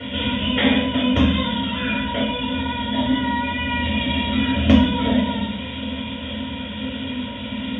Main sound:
mosquito